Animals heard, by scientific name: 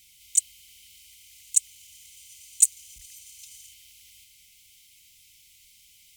Eupholidoptera schmidti